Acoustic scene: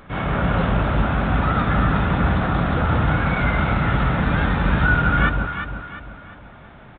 residential area